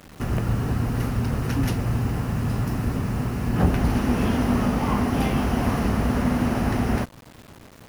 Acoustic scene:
subway